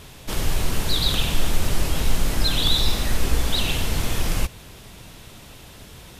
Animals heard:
Blue-headed Vireo, Red-eyed Vireo